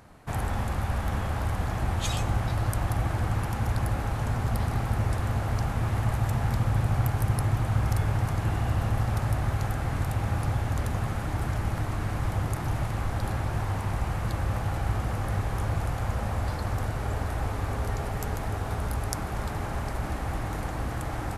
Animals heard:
Common Grackle